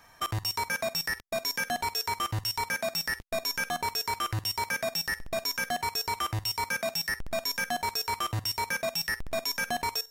techno 1 gated 120bpm
The developers gave no explanation to its users and continued to sell the non-working app and make other apps as well. These are the sounds I recorded before it was inoperable and the source patches seem to be lost forever.
beep, beeps, metalic, techno